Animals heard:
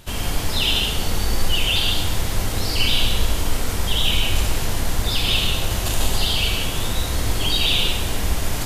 Black-throated Green Warbler, Eastern Wood pewee, Red-eyed Vireo